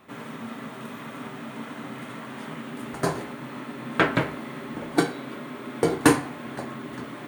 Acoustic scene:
kitchen